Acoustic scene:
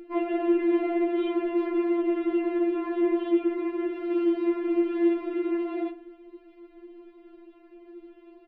subway